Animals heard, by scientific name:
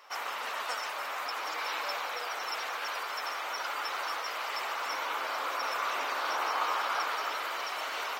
Ornebius kanetataki